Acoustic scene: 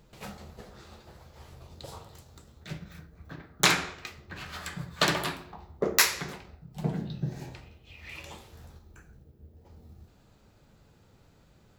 restroom